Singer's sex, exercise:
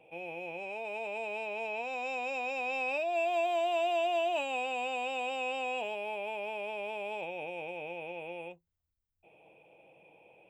male, arpeggios